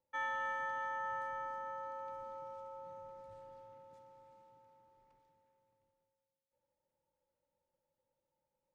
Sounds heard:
church bell, percussion, musical instrument, music, bell